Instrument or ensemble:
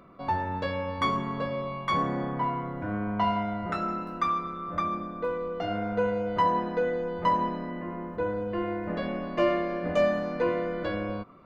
solo piano